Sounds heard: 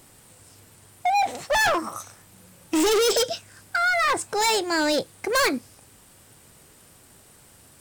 child speech and kid speaking, speech, human voice